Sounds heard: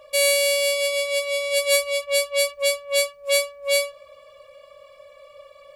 harmonica, musical instrument, music